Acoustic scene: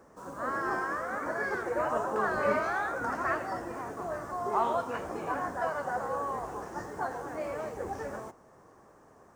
park